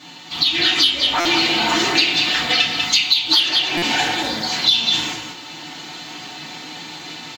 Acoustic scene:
park